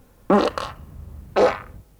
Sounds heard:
fart